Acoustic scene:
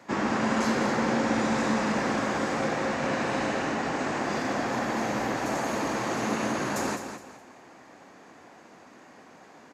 residential area